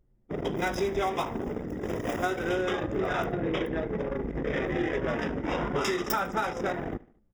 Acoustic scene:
restaurant